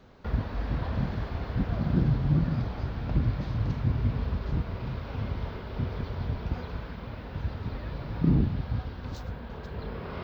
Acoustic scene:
street